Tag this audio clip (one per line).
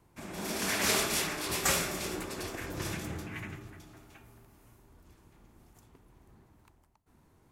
Ghent
SonicSnap
Stadspoortschool